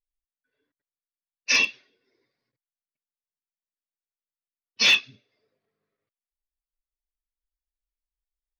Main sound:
sneeze